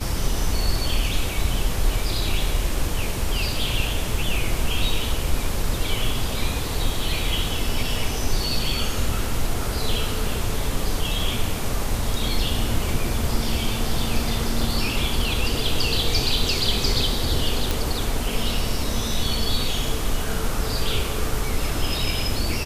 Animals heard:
Black-throated Green Warbler, Ovenbird, Red-eyed Vireo, Scarlet Tanager, Veery